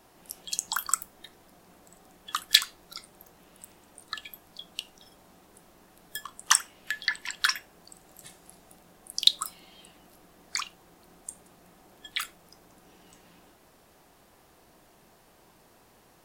gentle spashes
Gently splashing water around in a shallow ceramic dish as if rinsing something off
Recorded on a CAD U37 microphone into Audacity. July 2018
ceramic, dish, foley, liquid, rinse, splash, splish, wash, water